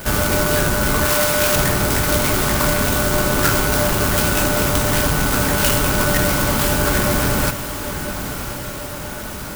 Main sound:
pump